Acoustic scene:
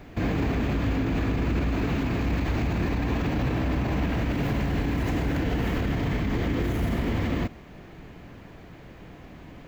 street